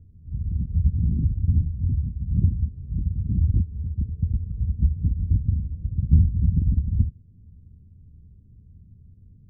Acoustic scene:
residential area